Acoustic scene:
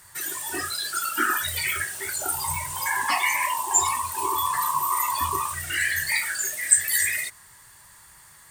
restroom